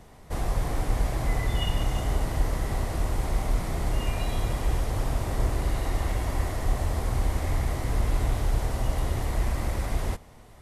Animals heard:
Wood Thrush